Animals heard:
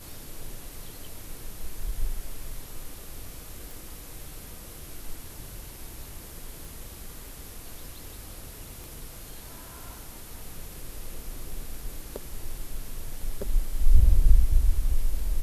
Eurasian Skylark, Hawaii Amakihi